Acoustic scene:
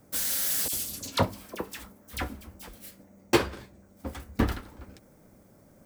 kitchen